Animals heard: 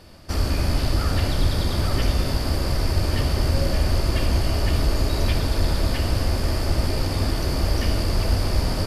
American Crow, Common Grackle, Song Sparrow